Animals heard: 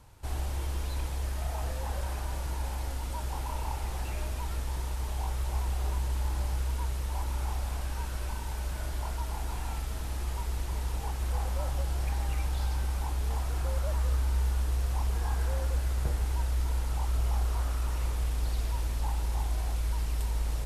Laughing Dove, Ring-necked Dove